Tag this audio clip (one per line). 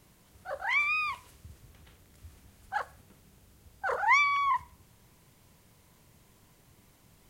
animal
cat
meow
meowing
miauw